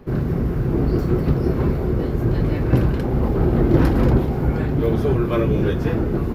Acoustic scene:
subway